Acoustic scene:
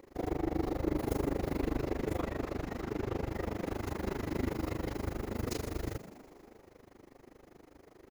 bus